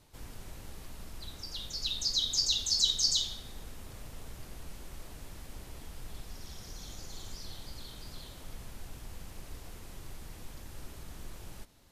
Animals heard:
Northern Parula, Ovenbird